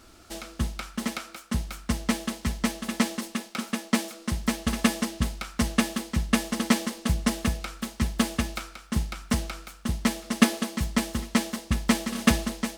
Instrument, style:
drum kit, latin